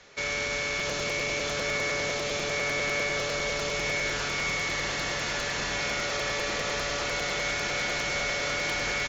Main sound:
pump